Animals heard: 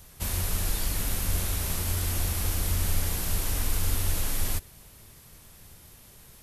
Hawaii Amakihi